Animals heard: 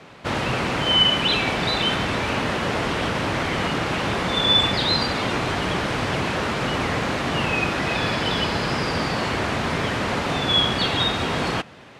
Hermit Thrush, Orange-crowned Warbler